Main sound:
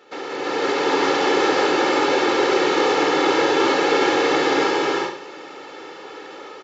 fan